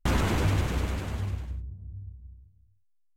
A chiptune explosion made as a game over sound.
bang, boom, chiptune, dead, death, explode, explosion, game, game-over, video-game, videogame